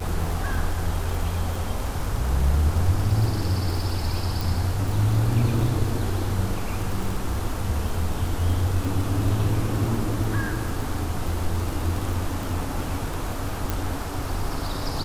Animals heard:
American Crow, Ovenbird, Pine Warbler